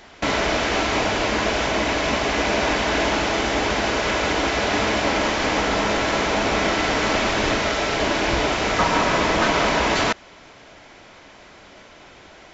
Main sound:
fan